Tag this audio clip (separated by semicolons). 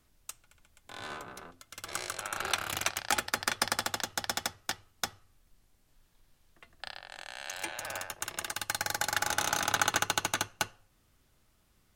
ship; wooden-ship; pops; popping; squeak; wood-creak; creaking; wood-creaking; creak; groan